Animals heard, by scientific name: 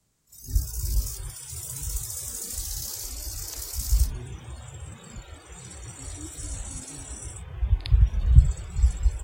Chorthippus biguttulus